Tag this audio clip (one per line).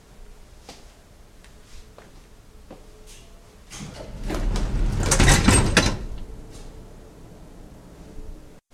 ambience
close
doors
down
elevator
entering
machine
open
slide
steps
up